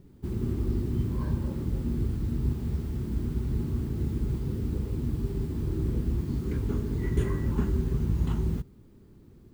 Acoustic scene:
residential area